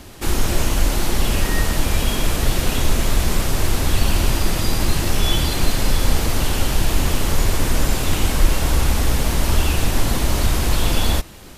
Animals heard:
Black-throated Green Warbler, Hermit Thrush, Red-eyed Vireo